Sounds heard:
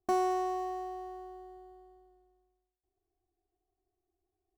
acoustic guitar, guitar, plucked string instrument, musical instrument, music